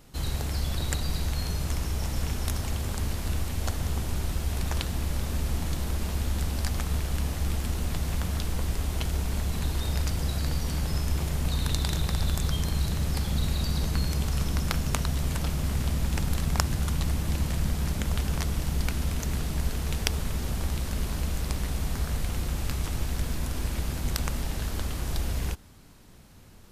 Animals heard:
Winter Wren